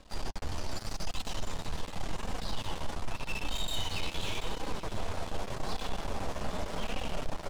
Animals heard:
Black-throated Blue Warbler, Black-throated Green Warbler, Blackburnian Warbler, Hermit Thrush, Red-eyed Vireo